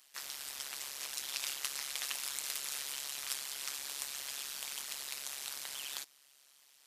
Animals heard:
Red-eyed Vireo